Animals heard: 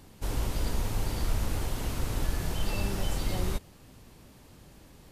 Hermit Thrush, Red Crossbill